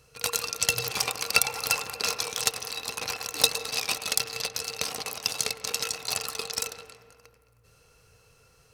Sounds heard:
glass